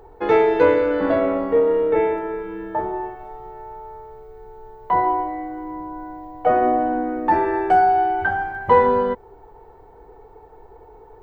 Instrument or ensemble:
solo piano